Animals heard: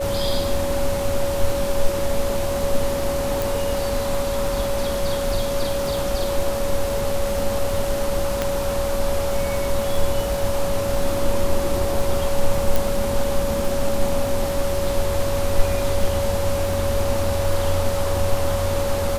Hermit Thrush, Ovenbird, Red-eyed Vireo